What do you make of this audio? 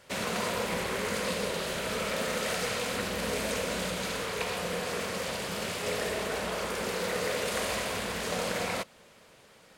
Roman baths water flows
Strasbourg old municipal baths, roman baths , the water flows.
1 boom schoeps MK41 close
2 and 3 Stereo Schoeps ORTF
liquid, water, roman, bath, drip